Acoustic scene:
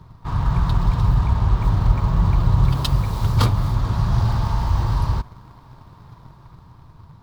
car